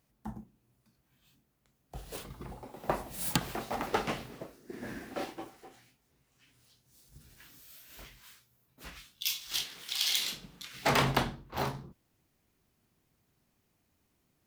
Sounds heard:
footsteps, keyboard typing, window open close